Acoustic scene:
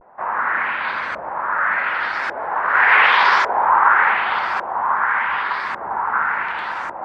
street